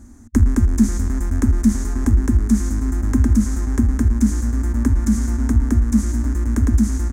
90's Game Loop
Clean sounding retro loop. Created within Logic Pro X.
arp, synthesizer, music, beat, rhythmic, F, drums, loops, pad, key-of-F, synth, heavy, electronic, retro, loop, clean